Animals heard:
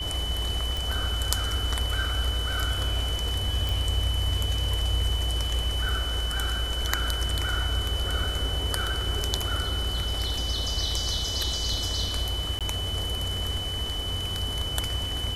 American Crow, Ovenbird